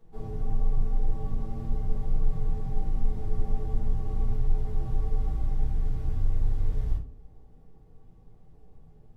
techno fx-03
techno fx pad texture plants rumble atmospheres ambiences noise dark Drum and Bass